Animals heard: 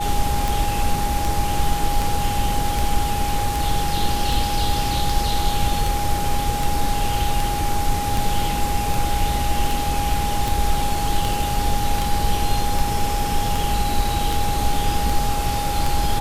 Ovenbird, Red-eyed Vireo, Winter Wren